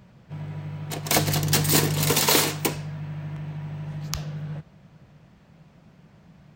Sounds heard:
cutlery dishes, microwave